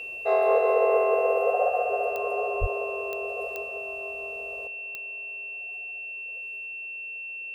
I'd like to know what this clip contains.
Two Man Saw - Single Hits 1
1.5 meter long crosscut two-man saw with wooden handles being hit at different strength levels, various hit tail alterations and manipulations as the body of the saw is being bent or shaken. Occasional disturbance in the left channel due to unexpected recording equipment issues.
blade, metal, saw, two-man-saw